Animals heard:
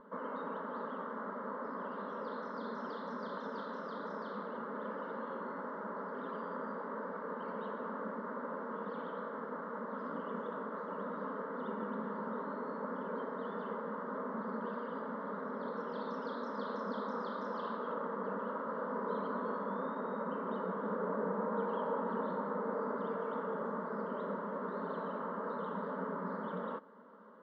Black-throated Green Warbler, Blackburnian Warbler, Eastern Wood pewee, Ovenbird, Red-eyed Vireo